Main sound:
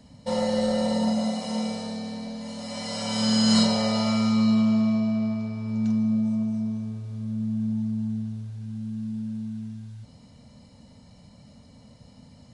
hiccup